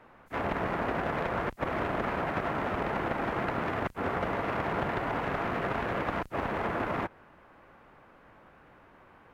Searching radio stations
This is captured by scanning FM-band with Tecsun PL-380. Recorded to Zoom H1n from headphone output. Normalized with Audacity, no other editing.
FM, hum, scanning